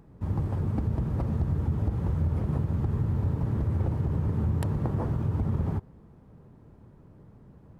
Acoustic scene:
car